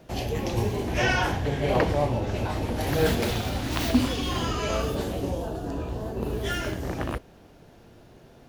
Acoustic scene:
crowded indoor